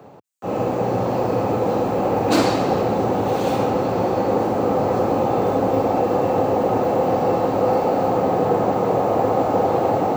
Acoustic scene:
subway station